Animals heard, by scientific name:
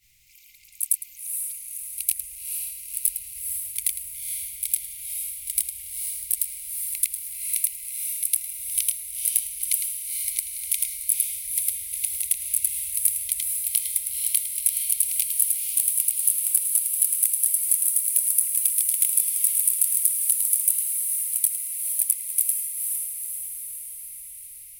Decticus verrucivorus